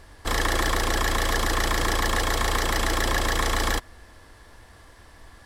engine One level 1
Diesel engine revving
racing, engine, revving